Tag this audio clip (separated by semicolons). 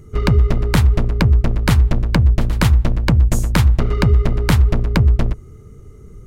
bass; beats; cave; dance; dark; music; sonar; sound; trance